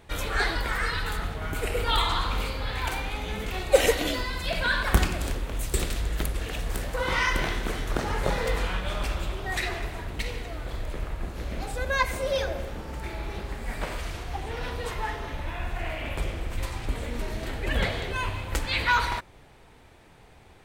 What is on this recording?
20060218.kids.playground
voices of kids playing, unprocessed. Recorded in a courtyard at the Triana district (Seville, S Spain) / voces de niños jugando en un patio del barrio de Triana (Sevilla)